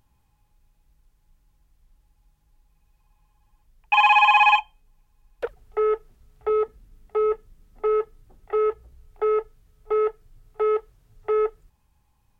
Digitaalinen pöytäpuhelin soi. Varattu ääni linjalta.
Äänitetty / Rec: Analoginen nauha / Analog tape
Paikka/Place: Yle / Finland / Tehostearkisto, studio / Soundfx archive studio
Aika/Date: 1989